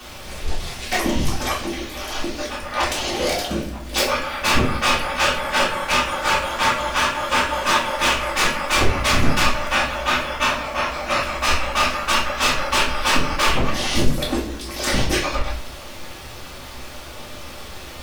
This is my Old Victorian Bulldogge Ruby panting after playing outside. She loves to run and gets winded! We would love to know how you use the sound. It was recorded with an Olympus Digital Voice Recorder VN-6200PC
dog, slobber, bulldog, breathe